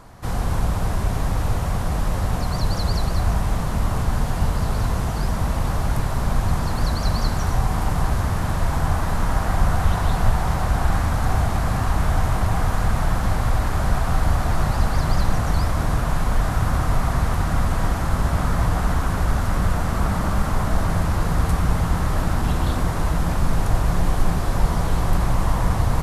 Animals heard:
Alder Flycatcher, Yellow Warbler